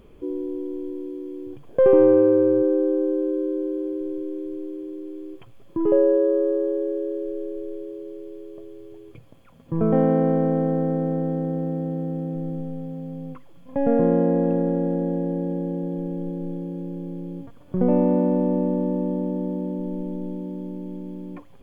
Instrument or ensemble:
electric guitar